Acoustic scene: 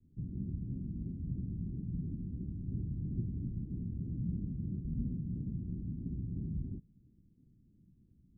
subway